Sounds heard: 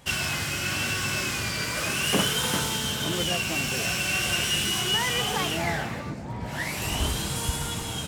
sawing, tools